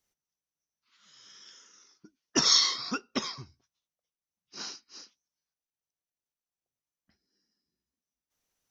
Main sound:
cough